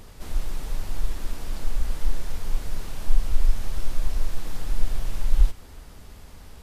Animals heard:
Red-eyed Vireo